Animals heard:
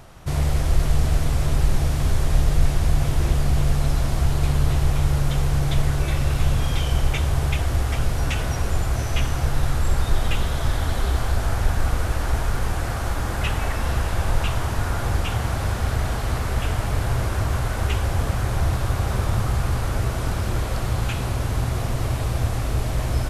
Blue Jay, Common Grackle, Song Sparrow